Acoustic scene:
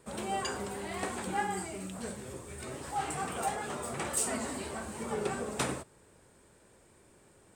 restaurant